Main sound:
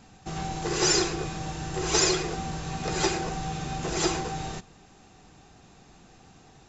slide rail